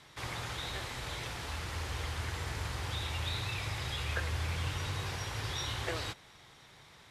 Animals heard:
American Robin, Eastern Towhee